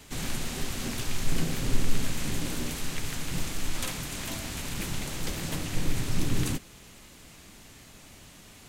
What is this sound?
rain and distant thunder 2
A late afternoon thunderstorm on a very hot day
storm, thunder, distant, rain